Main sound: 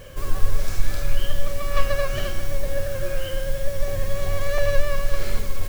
mosquito